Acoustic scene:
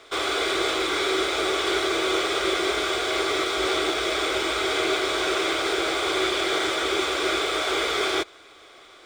subway